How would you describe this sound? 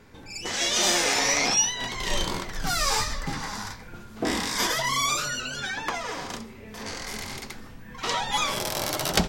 wood door old open close slow creak steps enter
door, close, open, old, slow, creak, wood